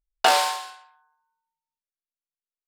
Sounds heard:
snare drum, drum, percussion, musical instrument, music